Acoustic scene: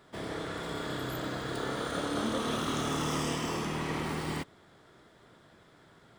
street